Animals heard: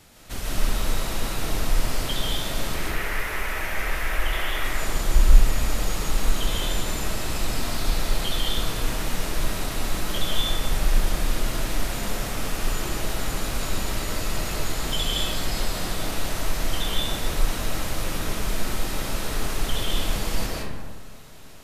Golden-crowned Kinglet, Mountain Chickadee, Red-breasted Nuthatch, Western Tanager, Yellow-rumped Warbler